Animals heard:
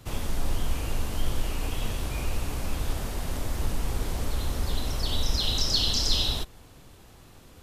Ovenbird, Scarlet Tanager